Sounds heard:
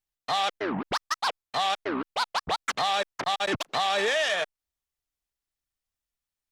scratching (performance technique), musical instrument, music